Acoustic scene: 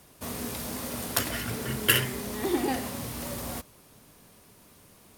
restaurant